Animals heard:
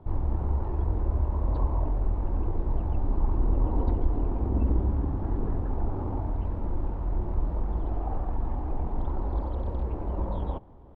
Erckel's Francolin, Eurasian Skylark, Hawaii Amakihi, House Finch, Japanese Bush Warbler, Warbling White-eye